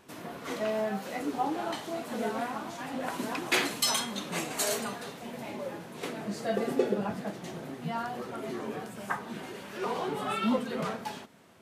Nice Restaurant In Wurzberg
environment sound while lunch at a restaurant in Wurzburg, Germany
restaurant, Wurzburg